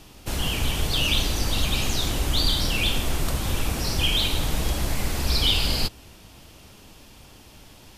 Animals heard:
Chestnut-sided Warbler, Pine Warbler, Red-eyed Vireo